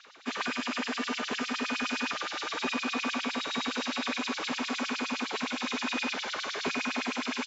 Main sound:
slide rail